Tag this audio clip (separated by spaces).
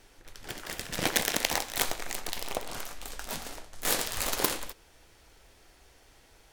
Head-related Fx Domestic-sounds Binaural